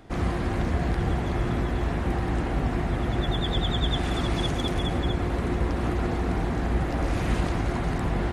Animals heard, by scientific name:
Teleogryllus emma